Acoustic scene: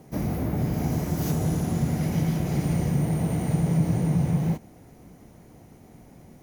subway